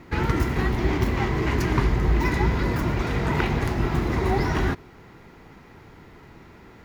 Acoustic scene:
residential area